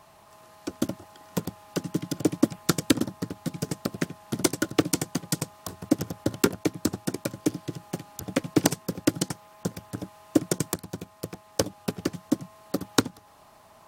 laptop keyboard
Typing on my laptop computer's keyboard. You can also hear the sound of the fan inside the computer.
computer, keyboard, keys, laptop, type, typing